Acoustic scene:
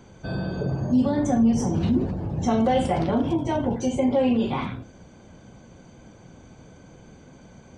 bus